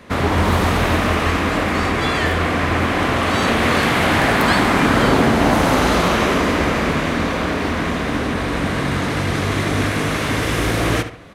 Tbilisi traffic ambience and children playing
Used H2N to record children playing near the road.
26/04/2015 - Dighomi Massif, Tbilisi, Georgia.
street, tbilisi, traffic, kid